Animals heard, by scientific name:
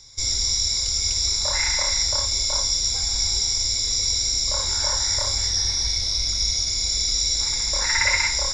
Boana albopunctata, Boana lundii